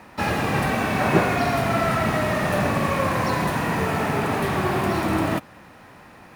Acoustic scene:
subway station